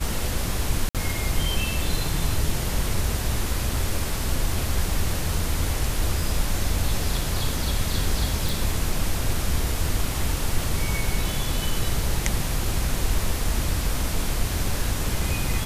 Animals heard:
Hermit Thrush, Ovenbird